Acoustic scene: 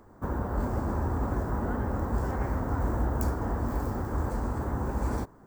park